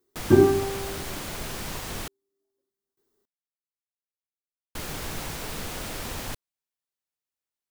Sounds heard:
bowed string instrument, musical instrument, music